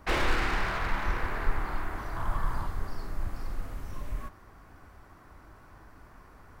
clap at saltdean tunnel 7
Clapping in echoey spots to map the reverb. This means you can use it make your own convolution reverbs